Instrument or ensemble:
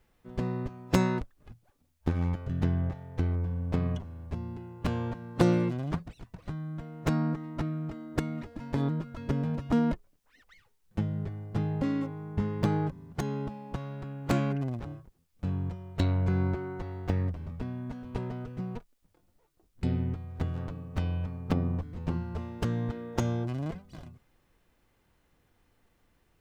acoustic guitar